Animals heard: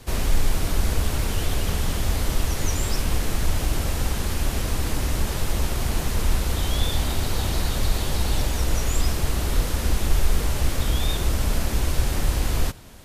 American Redstart, Ovenbird, Yellow-bellied Flycatcher